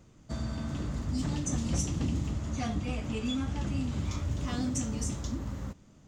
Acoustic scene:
bus